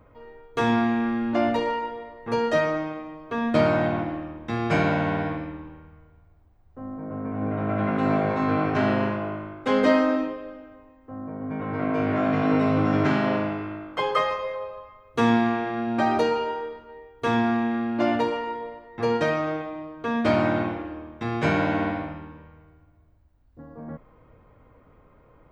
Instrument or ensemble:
solo piano